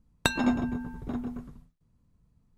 32 vase ping wobble
taken from a random sampled tour of my kitchen with a microphone.